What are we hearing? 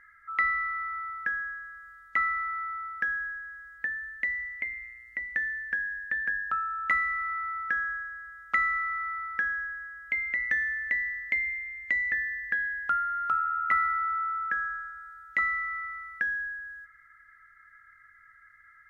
Strange Lullaby
bells, Burton, composition, creepy, electric, Halloween, Lullaby, music, piano, scary, song, spooky, spoopy, strange, Tim